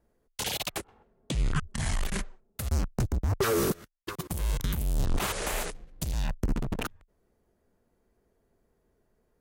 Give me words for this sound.
GlitchDub1 140bpm
a little piece i composed while experimenting with some concepts.
the idea came from using only 2 samples in the whole piece. so everything you hear is made with the two samples (kick and snare, both built from scratch) you hear in the beginning.
The piece gets progressively more intense and processed, so its pretty easy to sample the basic drums and some other effective stuff.